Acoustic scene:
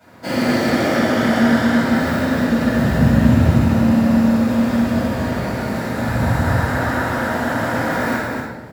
street